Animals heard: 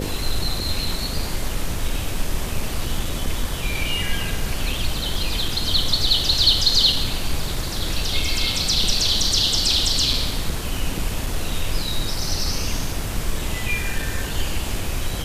Black-throated Blue Warbler, Ovenbird, Scarlet Tanager, Veery, Wood Thrush, Yellow-rumped Warbler